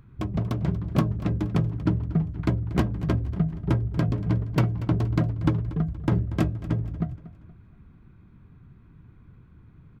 sunrise drums burningman 2013
Trio of drummers playing, right at the crack of dawn, near the temple.
Burning, Drummers, Drums, howls, man, playa, sunrise